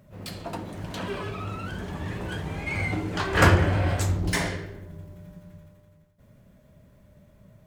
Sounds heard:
sliding door, door, domestic sounds and home sounds